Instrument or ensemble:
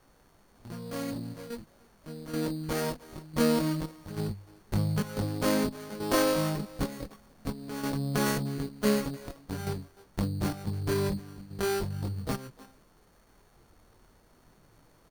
acoustic guitar